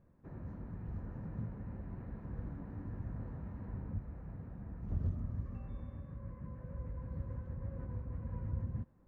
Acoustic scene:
car